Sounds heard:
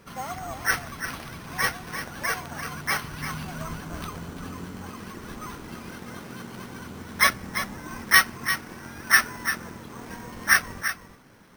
fowl, livestock and farm animals and working animals, animal